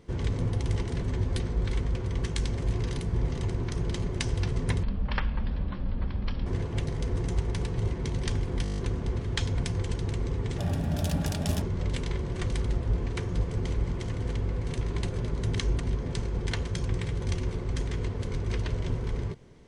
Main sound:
fire